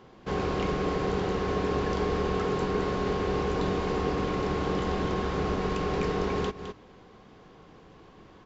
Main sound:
pump